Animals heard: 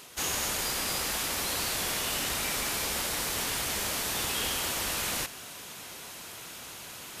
Black-and-white Warbler, Eastern Wood pewee, Red-eyed Vireo